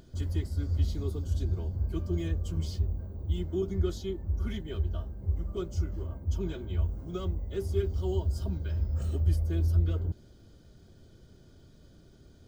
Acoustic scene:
car